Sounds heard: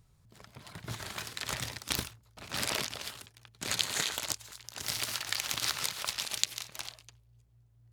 crumpling and crinkling